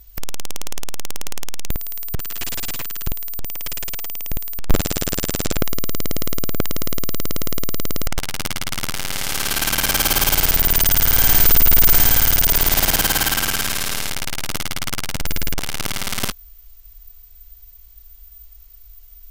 Computer Glitch 1
This sound was made by importing a picture into Audacity, no mangling used. You may do so as much as you like. Made with Audacity.
glitch, robot, science, sound-art, technology